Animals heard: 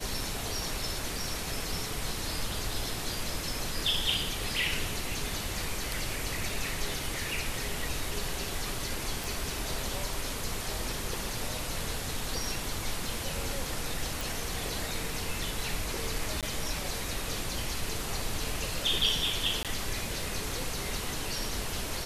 Shelley's Starling, Yellow-whiskered Greenbul